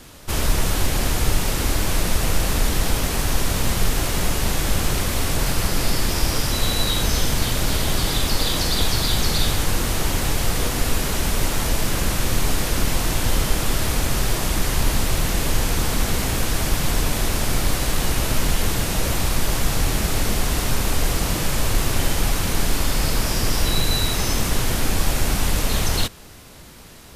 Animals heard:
Black-throated Green Warbler, Ovenbird